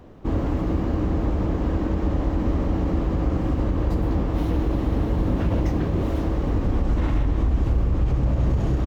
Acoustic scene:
bus